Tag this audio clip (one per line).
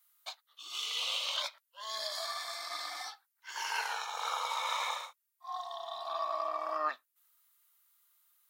growl
snarl